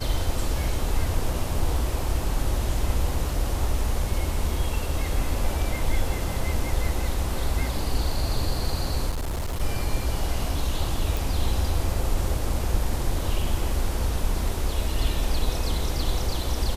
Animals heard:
Hermit Thrush, Ovenbird, Pine Warbler, Red-eyed Vireo, White-breasted Nuthatch